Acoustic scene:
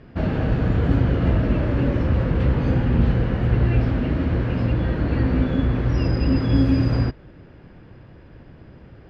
subway station